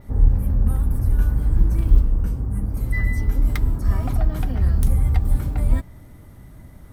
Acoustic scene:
car